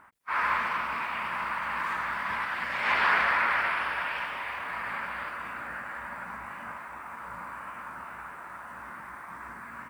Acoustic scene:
street